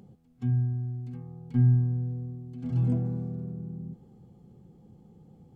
guitar Em
guitar, improvisation, live-recording, many-sounds